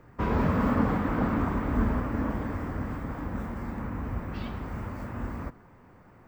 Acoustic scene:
residential area